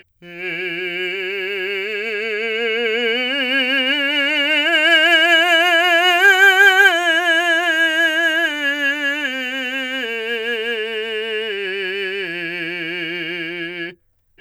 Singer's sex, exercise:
male, scales